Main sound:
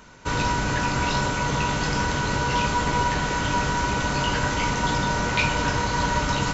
pump